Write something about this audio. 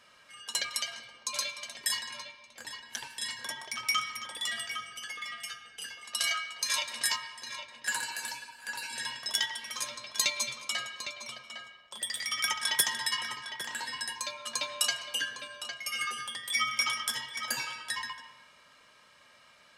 Recording of some glasses being hit. Recorded with a Zoomh1 and edited (eq, compression, delay) in Logic Pro.